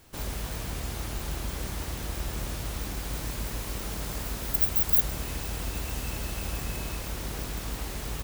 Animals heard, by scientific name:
Ephippigerida areolaria